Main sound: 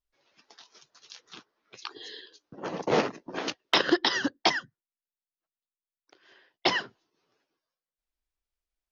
cough